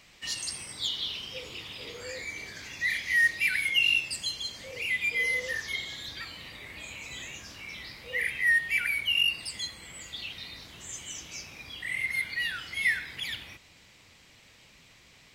Birds - Urban 5am UK
Early morning (5am) birdsong in urban back garden. Some distant traffic sounds can be heard. UK, East Anglia. Recorded on Zoom H2.